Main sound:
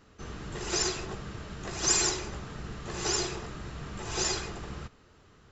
slide rail